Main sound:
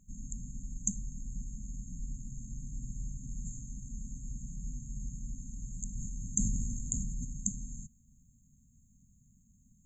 valve